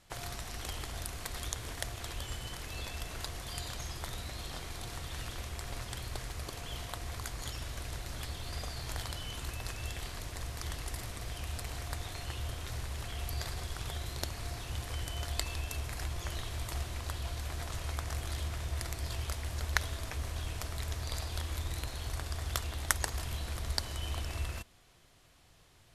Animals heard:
Black-capped Chickadee, Eastern Wood-Pewee, Red-eyed Vireo